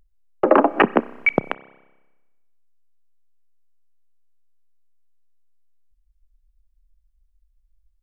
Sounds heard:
telephone, alarm